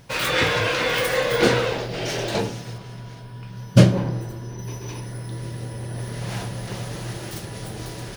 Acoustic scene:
elevator